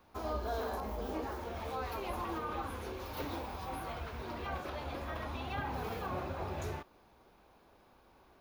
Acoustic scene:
crowded indoor